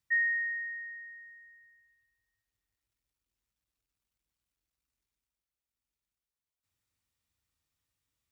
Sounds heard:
piano, keyboard (musical), musical instrument, music